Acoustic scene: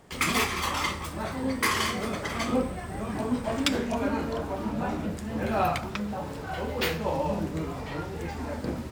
restaurant